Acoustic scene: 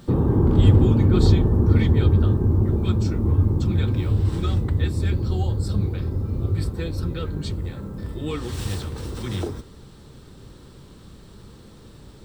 car